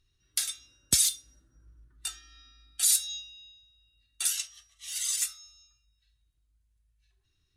Sword , blade ring and scrape
Blade/sword sound-like sounds recorded with kitchen ware. Drop a link if you use it anywhere, i would love to check it :)
blade, knife, metal, scrape, sharpen, steel, sword